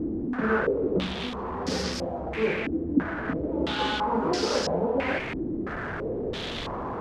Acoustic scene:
cafe